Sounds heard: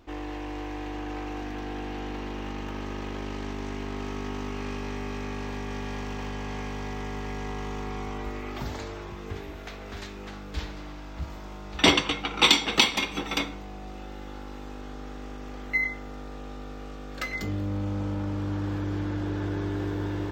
coffee machine, cutlery dishes, footsteps, microwave